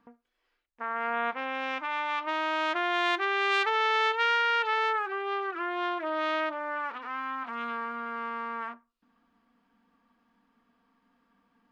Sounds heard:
trumpet, brass instrument, musical instrument, music